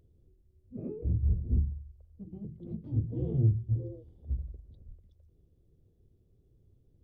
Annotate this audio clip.
Bath - Body movements underwater
Someone taking a bath - underwater recording - interior recording - Mono.
Recorded in 2003
Tascam DAT DA-P1 recorder + Senheiser MKH40 Microphone.